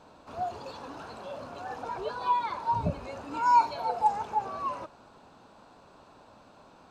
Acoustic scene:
park